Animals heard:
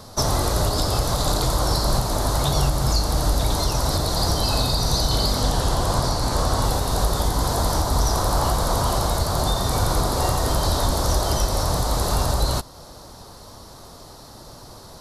Gray Catbird, Wood Thrush